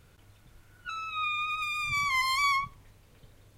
creaky door 5
A creaking wooden door (with metal hinges.) This sound is a fairly short by drawn-out high-pitched creak. Recorded in stereo using a H2n.
closing, Creak, Creaking, Creaky, Door, High-pitched, Hinges, short, Spooky, Stereo, Wooden